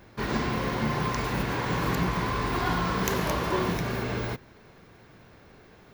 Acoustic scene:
cafe